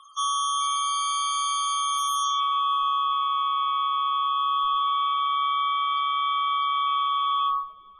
Arp 2600 high freq pad